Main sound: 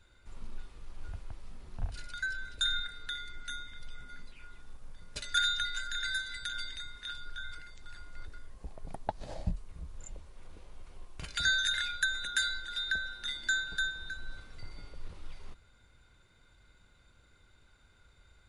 bell